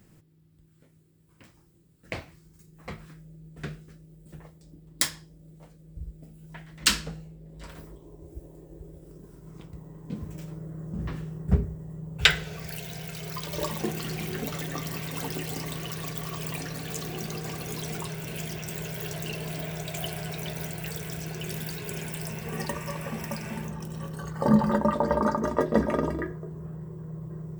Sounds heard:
door open close, footsteps, light switch, running water